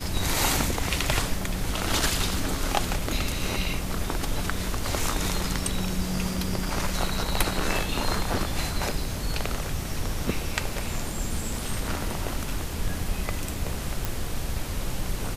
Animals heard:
Blackburnian Warbler, Winter Wren